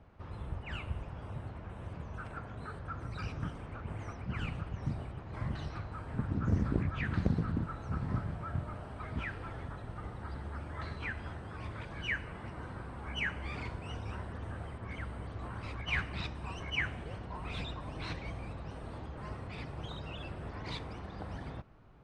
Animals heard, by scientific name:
Popplepsalta notialis